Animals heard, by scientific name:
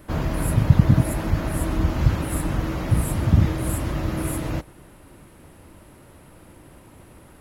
Cicadatra atra